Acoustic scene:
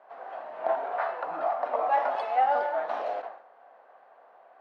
restaurant